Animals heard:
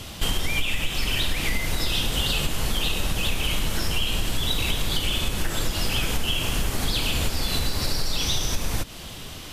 Black-throated Blue Warbler, Red-eyed Vireo, Rose-breasted Grosbeak